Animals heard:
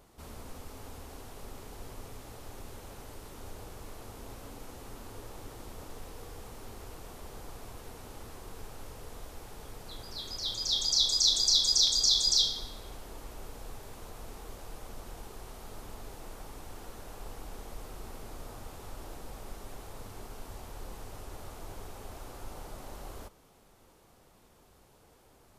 Ovenbird